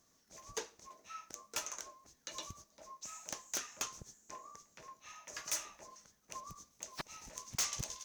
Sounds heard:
human voice